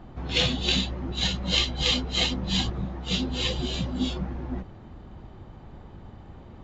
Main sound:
sniff